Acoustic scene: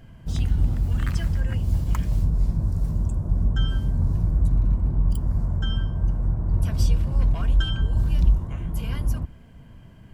car